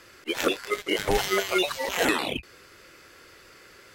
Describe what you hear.
A synthetic voice sound effect useful for a somewhat confused robot to give your game extra depth and awesomeness - perfect for futuristic and sci-fi games.
AI, arcade, artificial, computer, electronic, futuristic, game, gamedev, gamedeveloping, games, gaming, indiedev, indiegamedev, machine, robot, sci-fi, sfx, Speak, Talk, videogame, videogames, Vocal, Voice, Voices